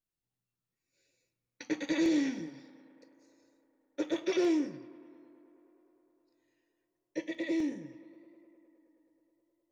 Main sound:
throat clearing